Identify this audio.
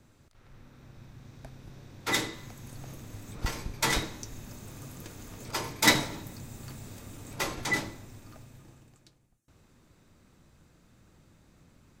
Someone stepping on the pedal of a water dispenser. Recorded with a Zoom H2. Recorded at Tallers on Campus Upf
drink, dispens, water, campus-upf, UPF-CS13